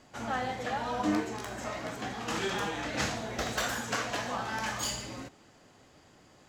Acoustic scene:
cafe